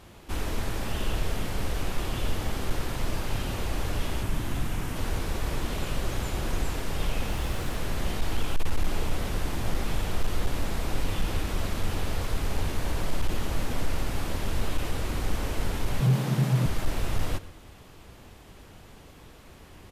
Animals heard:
Blackburnian Warbler, Red-eyed Vireo